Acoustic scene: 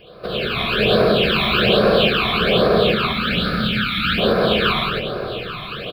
subway station